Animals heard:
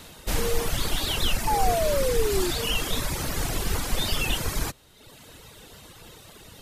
Mourning Dove, Red-eyed Vireo